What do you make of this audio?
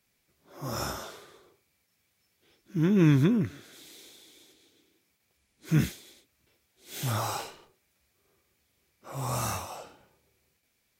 AS012949 admiration
voice of user AS012949
admiration, respect, wordless, esteem, human, favor, male, vocal, man, regard, voice